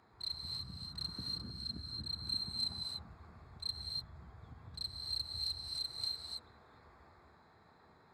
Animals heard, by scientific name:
Gryllus campestris